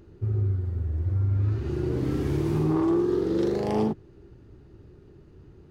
Sound of a Mustang GT500. Recorded on the Roland R4 PRO with Sennheiser MKH60.